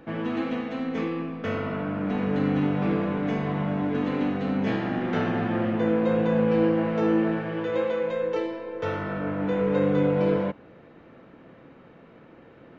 sad orchestration with, Piano and string ensemble, created in Fl Studio, by twintunes
cinematic, piano, Sad